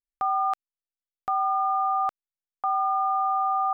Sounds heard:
telephone, alarm